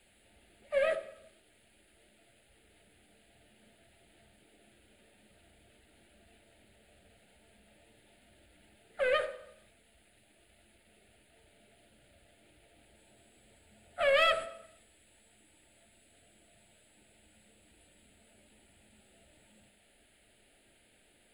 A pair of owls stationed themselves outside my half-basement bedroom window in Colorado early this morning around 12am. Unfortunately I only had my phone to capture them with, but it still turned out alright, save for the periodic VOX-like breaks when silencing background noise.
The hoot is obvious as to the source, but I'm unsure about the screech/cry that occurs with equal frequency. Is it the response of a mate? Or just the yip of a curious neighbor dog?